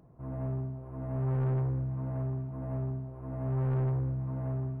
Sci Fi portal
A sound loop I made with FL Studio 11, used it in a game as the sound a of a teleport portal.
loop, portal, science-fiction, sci-fi, space, stargate, teleport